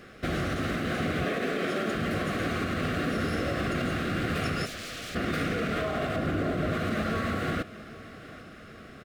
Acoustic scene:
subway station